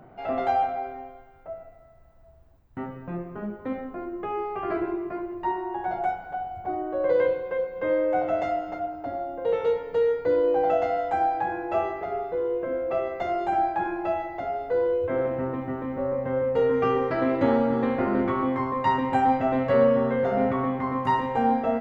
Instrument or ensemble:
solo piano